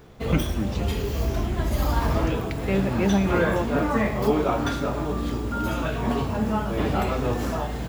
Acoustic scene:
restaurant